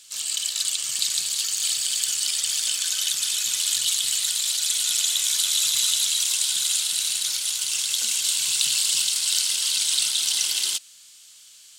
Rainstick 39 sec
39 seconds of a rainstick, using a Bryer Dynamic mic to record it.
rainstick, 39